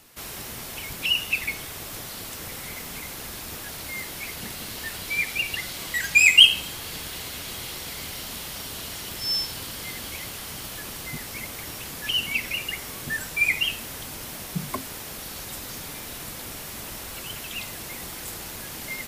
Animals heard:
Common Bulbul, White-browed Robin-Chat